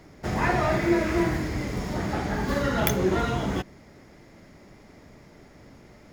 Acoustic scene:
crowded indoor